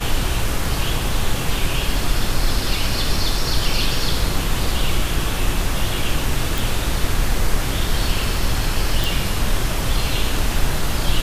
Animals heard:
Ovenbird, Pine Warbler, Red-eyed Vireo